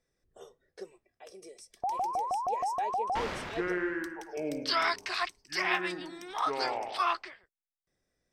pissed off gamer
Gamer plays really old game.
Tones (chirps) generated with Audacity. Voice and explosion recorded with CA desktop mic.
TRANSCRIPT:
GAMER: Oh, come on (pressing keys)
GAME: (various shooting noises)
GAMER: I can do this, I can do this! Yes! I can
GAME: (explosion)
GAMER: do this! I ca--
GAME: GAME OVER.
GAMER: Oh god damn it, you motherf--ker!
GAME: YOU SUCK.
wait, how can old retro video games have voice acting?
anger, angry, explicit, funny, game, gamer, lets-play, mad, male, old, pissed-off, pissed-off-gamer, play, playing, rage, retro, silly, stupid, swear, swearing, swears, voice, yell, yelling